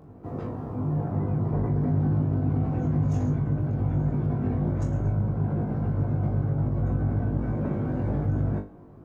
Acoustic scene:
bus